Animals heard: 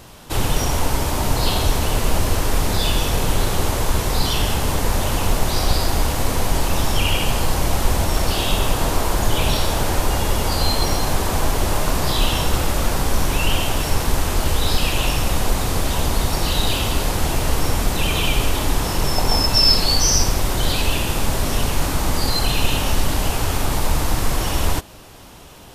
Black-throated Green Warbler, Broad-winged Hawk, Ovenbird, Red-eyed Vireo